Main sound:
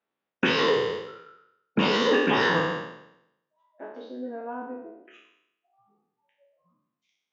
cough